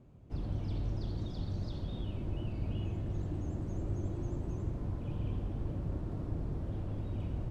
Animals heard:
Black-and-white Warbler, Ovenbird, Red-eyed Vireo, Veery